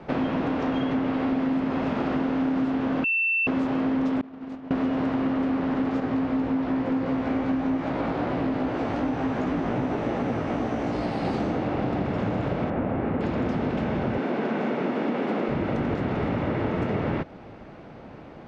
train station, train approaching and stopping
Recorded with Zoom H4N, built-in microphones at 120°